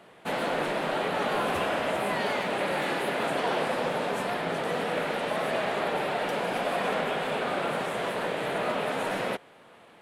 Large crowd medium distance stereo
A clean raw stereo recording of a about a thousand people chatting with each other. Almost no distinct dialogue. Recorded in stereo on an H4n. The microphone was positioned on the side of the crowd, close but not in the crowd. Recorded in a big space with huge ceilings--would be suitable for a theatre, auditorium, rally, sports game, etc., but an experienced editor might be able to make this into an outdoor scene as well. There might be minimal handling noise.